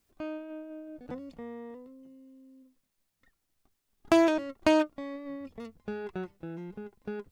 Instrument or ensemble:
acoustic guitar